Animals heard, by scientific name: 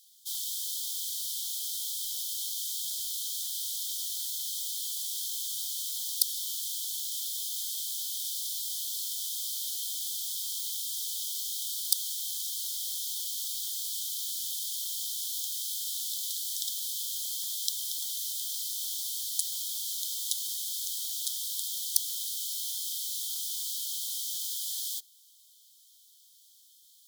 Poecilimon hamatus